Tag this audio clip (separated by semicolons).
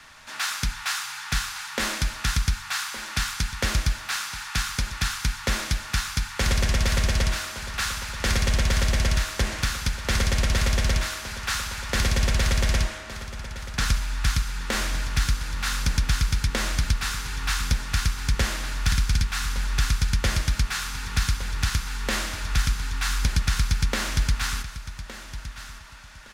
drum-loop; drums; metal